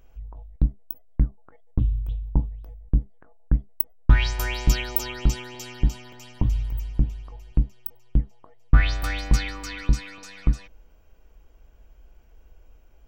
A 13 second loop, simple beats and echoes with panning bass stabs. Free for all. Enjoy!
industrial, ambient, simple, loop